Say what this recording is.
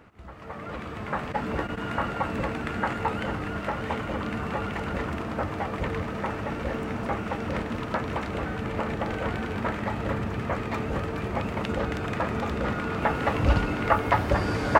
ESCALATOR BRUXELLES MIDI
Escalator running, recorded at Brussels train station « Bruxelles-Midi », Belgium, 2013/4/17 with a Zoom H4n, amazing rythm.